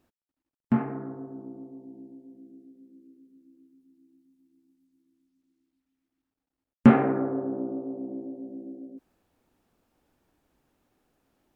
timpano, 64 cm diameter, tuned approximately to C#.
played with a yarn mallet, on the very edge of the drum head.
drum, flickr, percussion, timpani